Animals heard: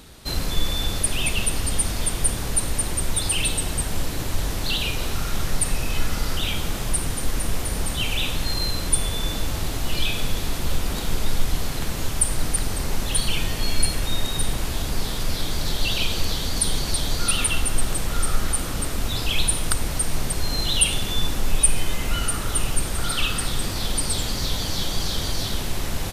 Black-capped Chickadee, Blue Jay, Eastern Chipmunk, Hermit Thrush, Ovenbird, Red-eyed Vireo